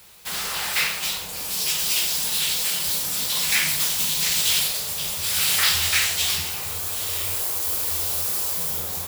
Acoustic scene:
restroom